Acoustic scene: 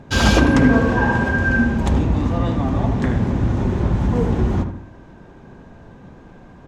subway